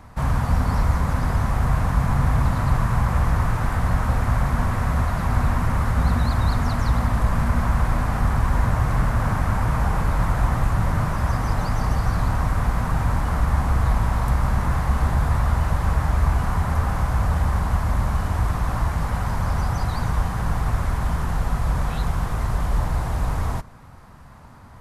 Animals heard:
Yellow Warbler, unidentified bird